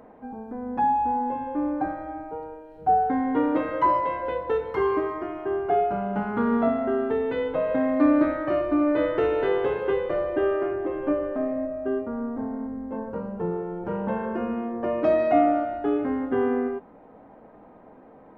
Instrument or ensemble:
solo piano